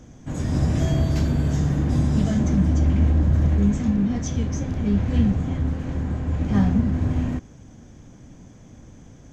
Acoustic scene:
bus